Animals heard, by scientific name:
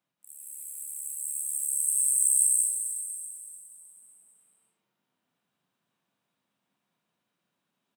Tettigonia caudata